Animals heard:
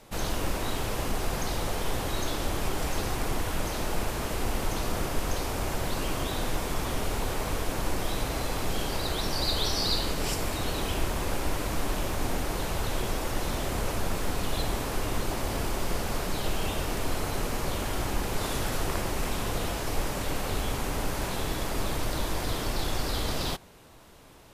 Common Yellowthroat, Least Flycatcher, Ovenbird, Red-eyed Vireo